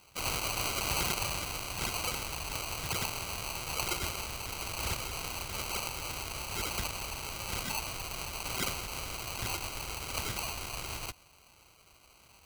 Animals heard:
Blackburnian Warbler, Ovenbird, Red-eyed Vireo